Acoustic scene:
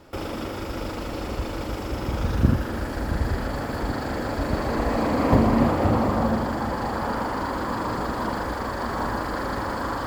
street